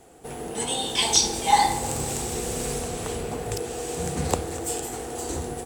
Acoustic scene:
elevator